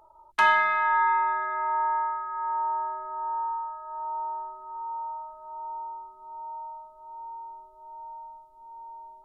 Instrument: Orchestral Chimes/Tubular Bells, Chromatic- C3-F4
Note: D#, Octave 1
Volume: Forte (F)
RR Var: 1
Mic Setup: 6 SM-57's: 4 in Decca Tree (side-stereo pair-side), 2 close
chimes, bells, music, decca-tree, sample, orchestra